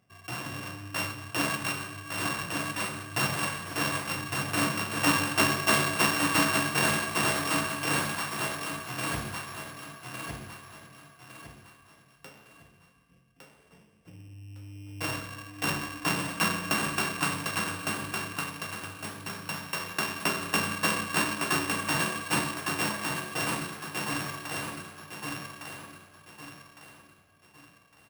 Old Fan Stereo Contact Mic 'unprocessed Blade hits the fan.
Contact, Fan, Mic, Old